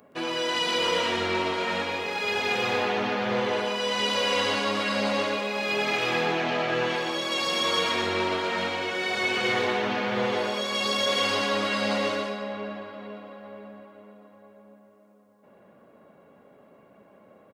185347 lemoncreme symphony-sounds mono
fl-studio, melody, music, musical, string-orchestra, Symphony, synth